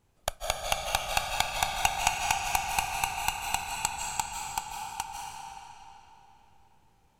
spoon in a cup
spoon makes sound in cup
Löffel macht geräusche im Becher
coffee, cup, spoon, tea, teacups